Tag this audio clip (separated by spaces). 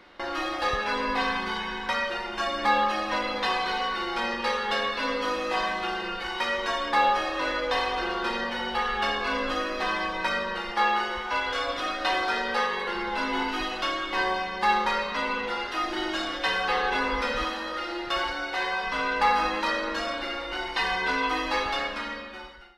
churchbells close bell bells